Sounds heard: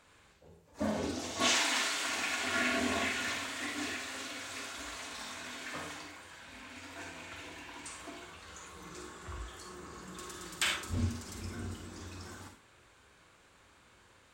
running water, toilet flushing